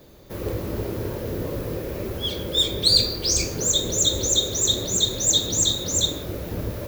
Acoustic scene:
park